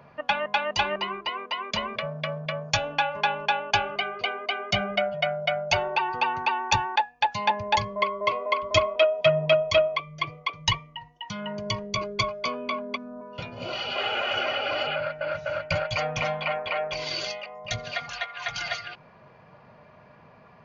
playing with a box micro contact